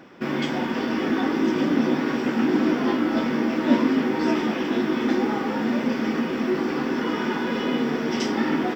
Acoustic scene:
park